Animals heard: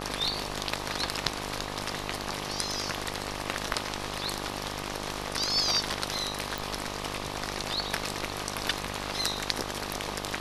Hawaii Amakihi, Iiwi